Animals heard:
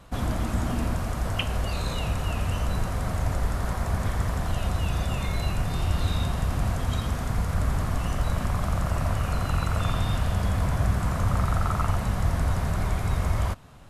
Black-capped Chickadee, Common Grackle, Tufted Titmouse